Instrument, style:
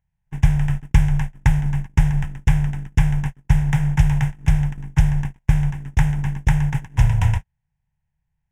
drum kit, jazz